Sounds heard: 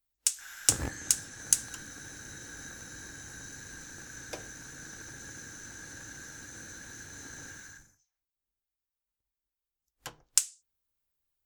fire